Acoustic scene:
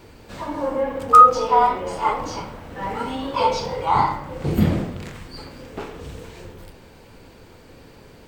elevator